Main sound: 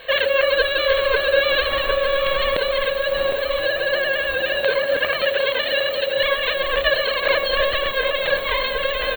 mosquito